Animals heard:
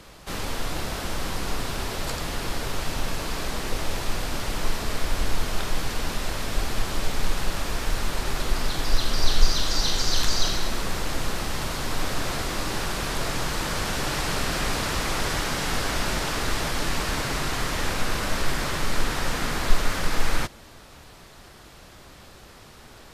Ovenbird